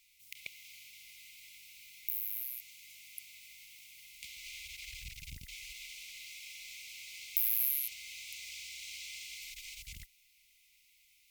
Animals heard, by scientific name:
Isophya rhodopensis